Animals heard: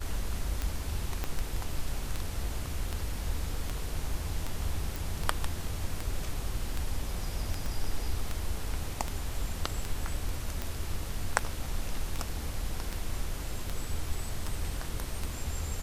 Golden-crowned Kinglet, Yellow-rumped Warbler